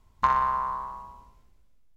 A single Jew's harp hit, right around C.
boing, harp, jaw, jews, spring